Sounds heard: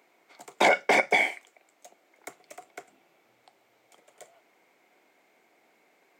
keyboard typing